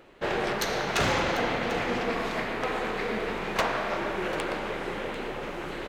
in front of crkva sv. Vlaha dubrovnik 070516
07.05.2016: 16.30. Recorded in front of crkva sv. Vlaha in Dubrovnik (Old Grad). Ambience of the square after the church marriage. No processing (recorder marantz pmd620 mkii + shure vp88).